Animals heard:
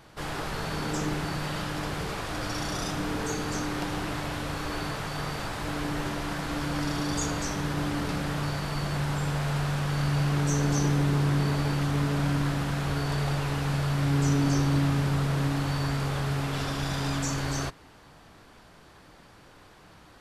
Rufous-capped Warbler